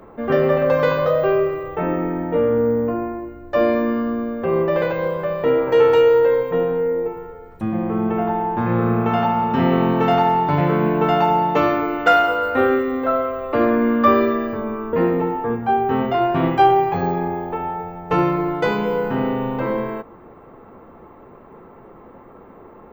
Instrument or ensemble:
solo piano